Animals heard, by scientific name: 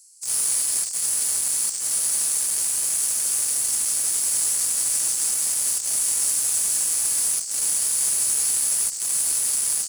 Cicadatra atra